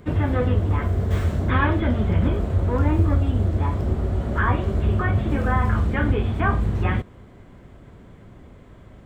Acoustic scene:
bus